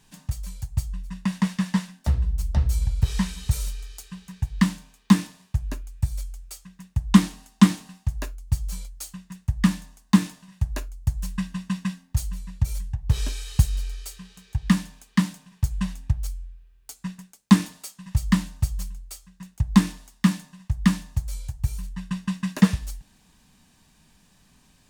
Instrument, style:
drum kit, funk